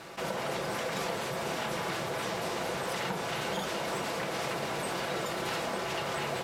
Coal supply on a conveyor belt. Please write in the comments where you used this sound. Thanks!